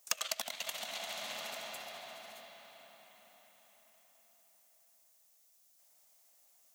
microphone + VST plugins
effect, fx, sfx, sound